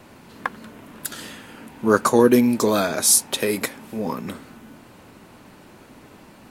The sound of a drinking glass being set down on a hard, wooden surface.